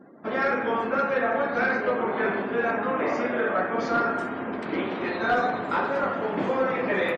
Ambiente - bar vacio, futbol en la tele 2
Environment interior bar with football on tv
MONO reccorded with Sennheiser 416
bar, football, tv